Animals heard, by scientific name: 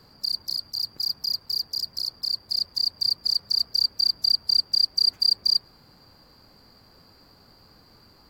Gryllus bimaculatus